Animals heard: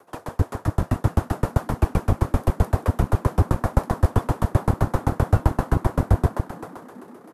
Red-eyed Vireo